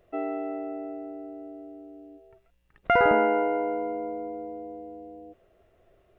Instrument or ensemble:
electric guitar